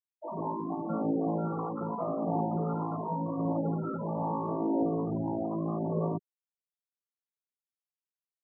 A note drone flanged.
chorus, drone, flange, flanger, low-A, synth, synthesizer